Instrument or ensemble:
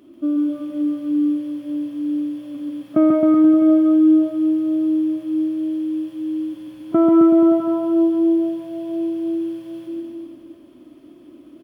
electric guitar